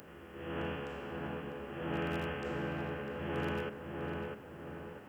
BOLO Julie 2014 2015 klaxon
This recorded sound have been taken from a horn of a car. I modified it on Audicity in order to give more deepness to the sound. Now it sounds more like a boat horn.
What I modified :
Speed reduction : -77
Reverse direction
Reverberation
deepness, horn